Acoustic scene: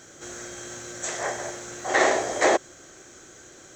subway